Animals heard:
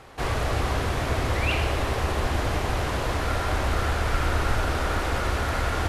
Great Crested Flycatcher